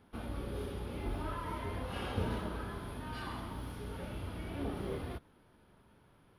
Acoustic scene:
cafe